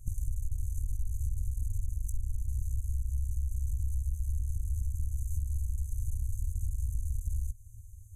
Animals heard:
Canada Goose